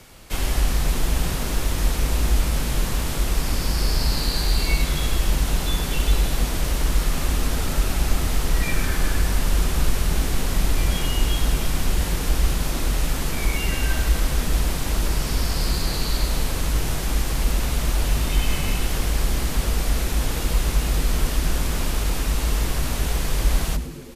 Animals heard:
Hermit Thrush, Pine Warbler, Wood Thrush